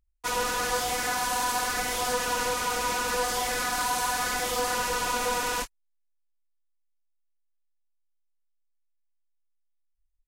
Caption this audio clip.
multisampled Reese made with Massive+Cyanphase Vdist+various other stuff
distorted, hard, processed, reese